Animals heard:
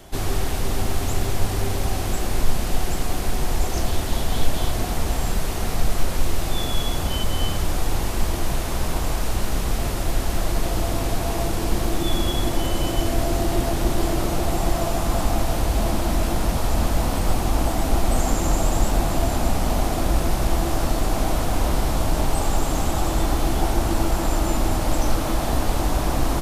Black-capped Chickadee